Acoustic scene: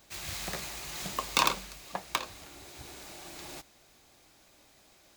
kitchen